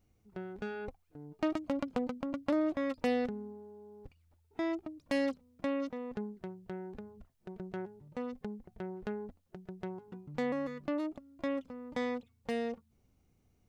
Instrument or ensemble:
acoustic guitar